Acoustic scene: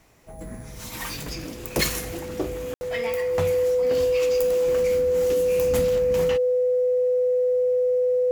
elevator